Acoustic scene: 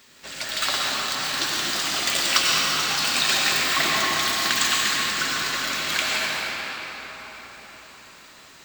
kitchen